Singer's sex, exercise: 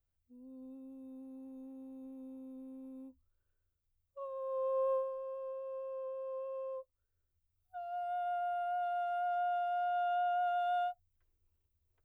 female, long tones